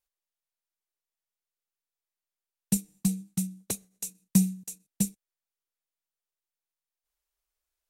Loop Pandeiro 92
Loops of Pandeiro Samba Brazilian song... Time 92
brazil, samba, pandeiro, musica